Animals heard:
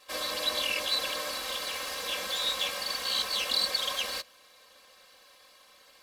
Eurasian Skylark